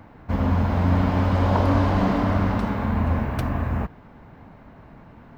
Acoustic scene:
residential area